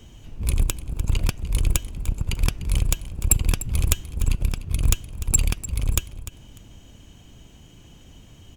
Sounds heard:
mechanisms